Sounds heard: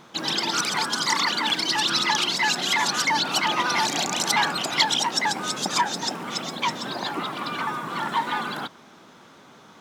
chirp and tweet, bird vocalization and bird call and bird song, bird, wild animals, animal